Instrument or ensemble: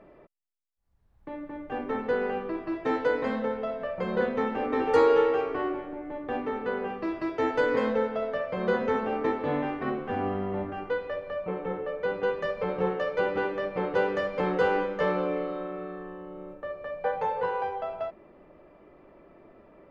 solo piano